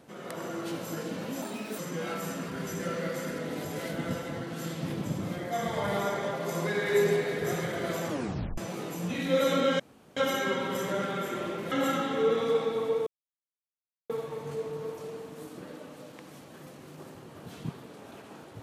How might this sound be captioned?
jamaican singing in subway recorded far away
an old jamaican guy playing the guitar and singing recorded downstairs; nice hall
away, dude, far, guitar, guy, jamaican, old, playing, recorded, sings, subway